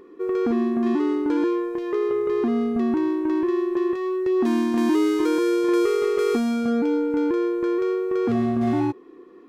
minibrute test 1
Loop created with an Arturia Minibrute July 8, 2019, using Audacity. Sub Osc. Key of B flat.